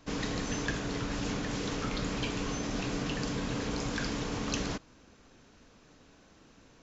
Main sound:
pump